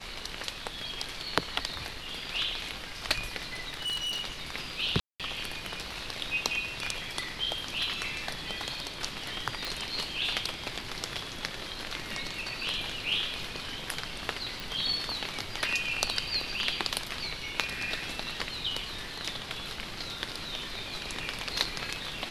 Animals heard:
Apapane, Iiwi